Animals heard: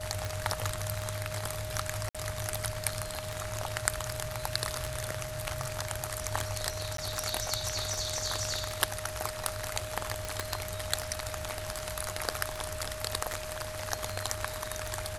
Black-capped Chickadee, Ovenbird